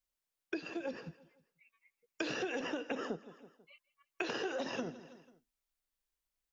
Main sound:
cough